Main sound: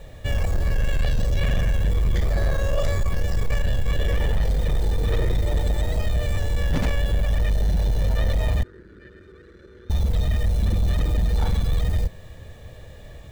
mosquito